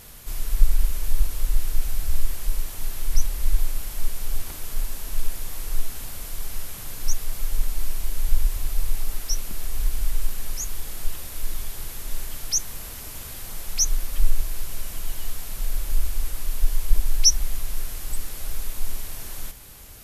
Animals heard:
White-crowned Sparrow